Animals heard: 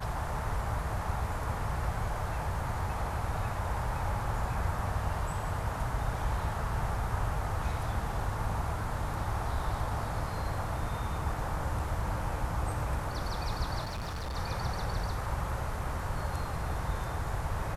Swamp Sparrow